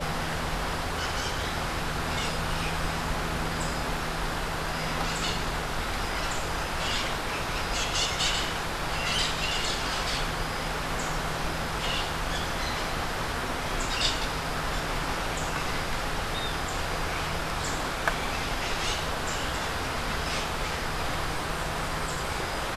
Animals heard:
Crimson-fronted Parakeet, Rufous-capped Warbler